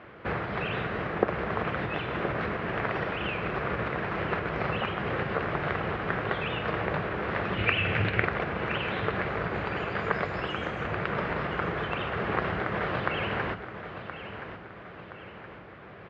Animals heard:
Blackburnian Warbler, Red-eyed Vireo